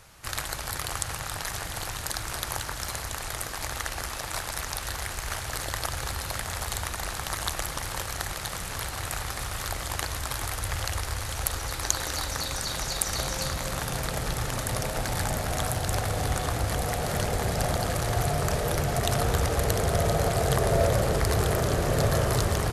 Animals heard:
Ovenbird